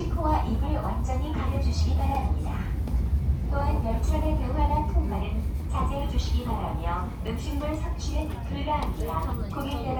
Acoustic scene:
subway